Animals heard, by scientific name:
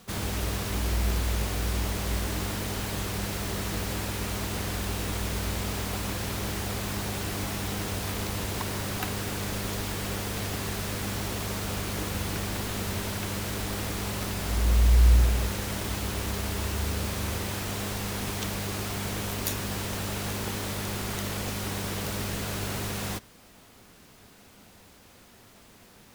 Tessellana lagrecai